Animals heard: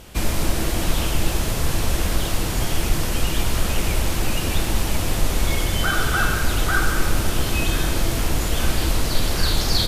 American Crow, Ovenbird, Red-eyed Vireo, Wood Thrush